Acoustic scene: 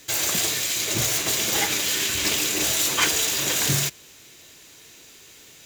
kitchen